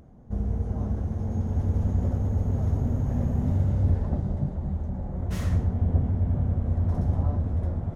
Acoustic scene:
bus